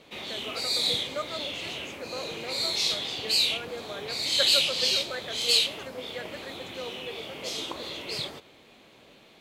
birds1-thriller-0o
another bird species (sorry I'm not ornithologist; some 'apple eaters'), recorded in Poland. this is the reference octave. while it sounds normal, next shifts in octaves uncover really scary sounds and textures, like godzilla or some dinosaurs. recording taken with zoom H2.